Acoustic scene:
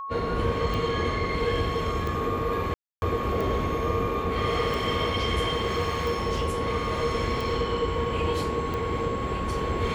subway